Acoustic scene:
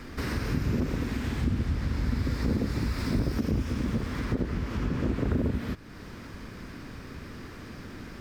street